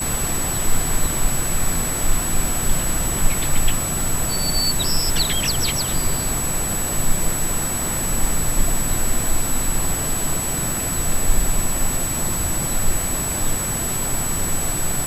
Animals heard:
Gray-crowned Rosy-Finch, White-crowned Sparrow